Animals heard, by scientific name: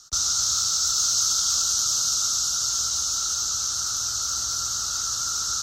Magicicada cassini